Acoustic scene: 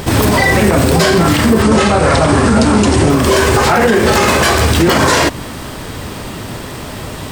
restaurant